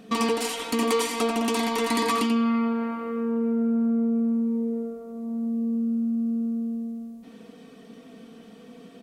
sant-roll-A#3
recordings of an indian santoor, especially rolls plaid on single notes; pitch is indicated in file name, recorded using multiple K&K; contact microphones
acoustic, percussion, pitched, roll, santoor